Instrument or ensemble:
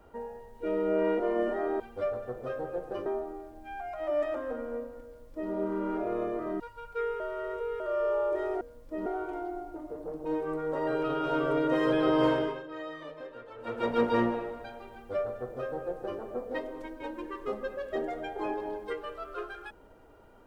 wind octet